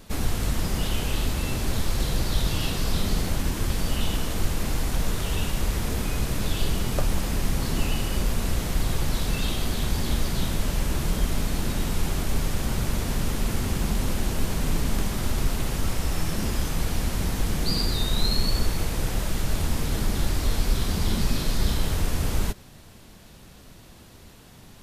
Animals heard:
Black-throated Green Warbler, Eastern Wood pewee, Ovenbird, Red-eyed Vireo